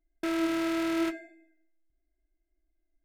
Alarm-01-Long
Alarm to use with a loop